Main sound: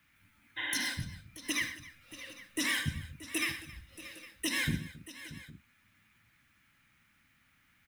cough